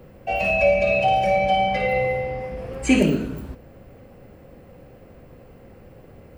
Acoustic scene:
subway station